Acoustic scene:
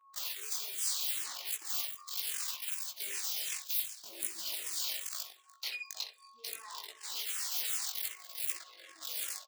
elevator